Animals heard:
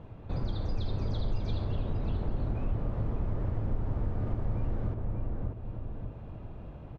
American Robin, Ovenbird, Purple Finch